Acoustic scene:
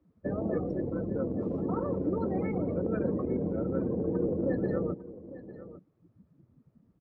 car